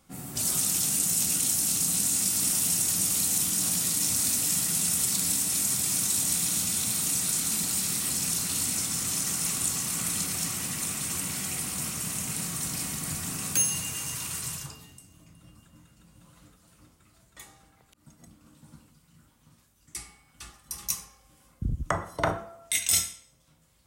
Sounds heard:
cutlery dishes, microwave, running water